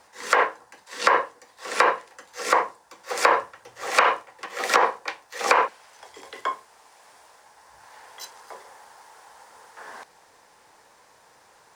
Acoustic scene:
kitchen